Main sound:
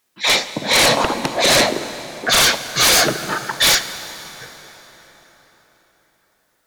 sniff